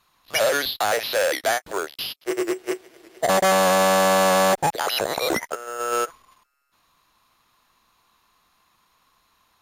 letters i say back
PHRASE FOLLOWED BY COOL DIGITAL NOISES. one of a series of samples of a circuit bent Speak N Spell.